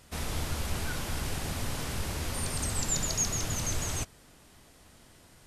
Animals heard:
Rufous-tailed Hummingbird